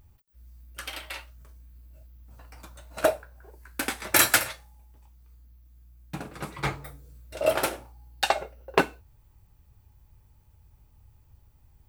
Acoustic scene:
kitchen